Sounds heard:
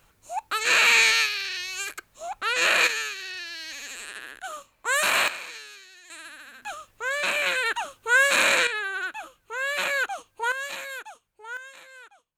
crying and sobbing, human voice